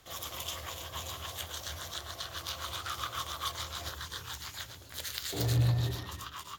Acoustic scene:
restroom